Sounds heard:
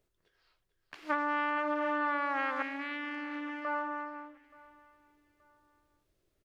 trumpet, brass instrument, musical instrument, music